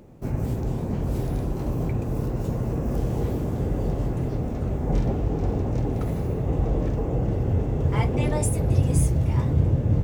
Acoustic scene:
subway